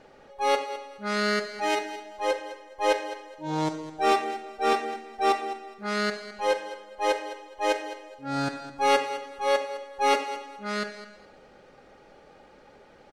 Thirty seconds of upbeat happy pirate accordion music, good for the background in a seafood restaurant or marina-side pub where all the salty dogs go for a beer after a long day of riding the high seas.